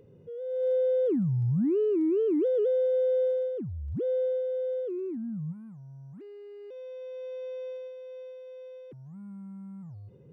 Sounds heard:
musical instrument, music